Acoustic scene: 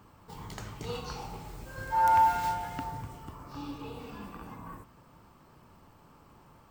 elevator